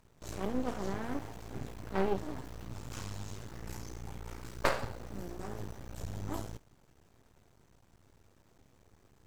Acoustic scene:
restaurant